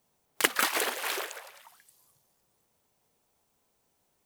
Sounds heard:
splash and splatter, liquid